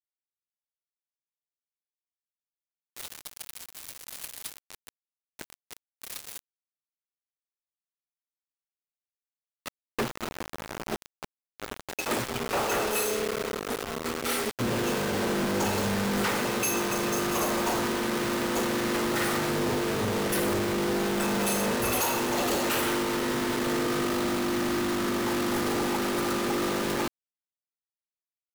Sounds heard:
coffee machine, cutlery dishes, running water